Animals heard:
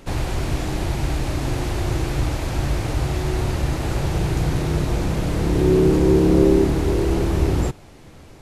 Black-capped Chickadee